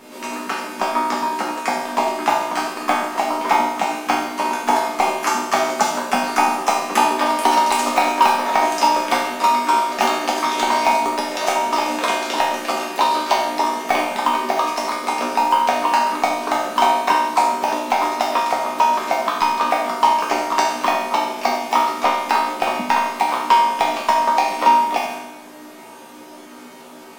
trotting horse in rural road
Recordings on a country road in the North of Spain , where by surprise I came across a horse came trotting producing a panoramic effect from left to right curious.
field-recoding, horse-sound, rural-sound, soundscape